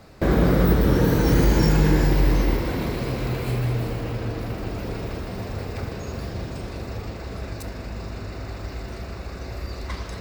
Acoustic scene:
street